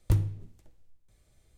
Percussive sounds made with a balloon.
acoustic, balloon, percussion, rubber